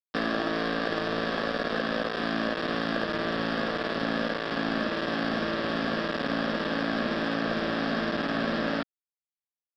Electric Guitar chords going through a "Honeytone" miniamp with the gain and overdrive all the way up. Seek eeeeeeelectricityyyyyy.